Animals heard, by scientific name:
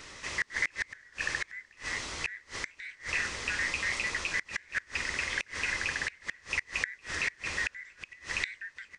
Boana bischoffi, Sphaenorhynchus surdus